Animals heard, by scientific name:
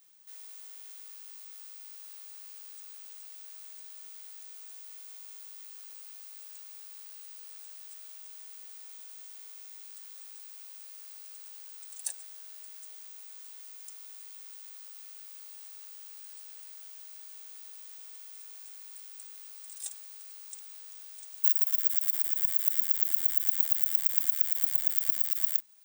Poecilimon hoelzeli